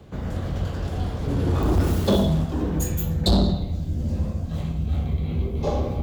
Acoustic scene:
elevator